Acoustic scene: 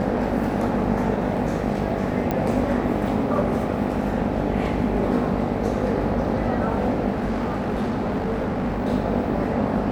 subway station